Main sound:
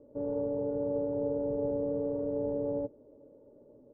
fan